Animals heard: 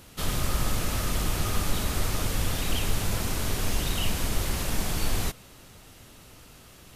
Ovenbird, Red-eyed Vireo